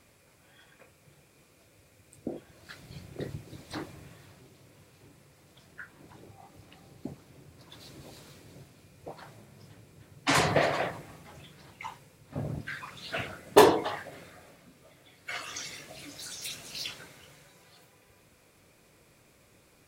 grandma cooking
grandma from South of Italy cooking in the kitchen background
grandma, background